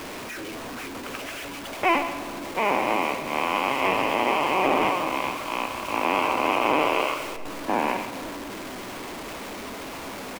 thunder fartings in a row
thunder, fart